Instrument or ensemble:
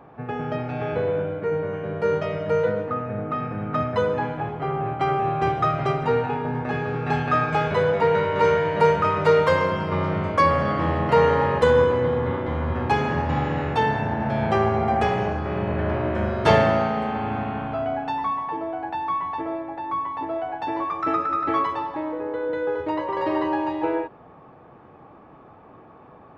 solo piano